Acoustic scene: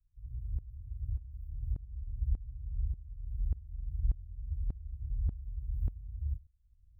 subway